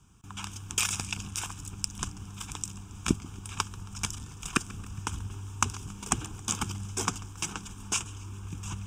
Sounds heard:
walk and footsteps